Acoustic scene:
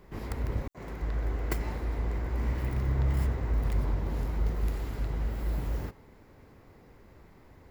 residential area